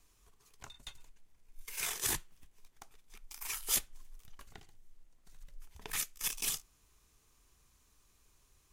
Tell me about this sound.
ripping soda carton 2
the sound of me ripping a soft cardboard soda carton. recorded in a professional recording studio with a SONY linear PCM recorder.
aip09, food, paper, soda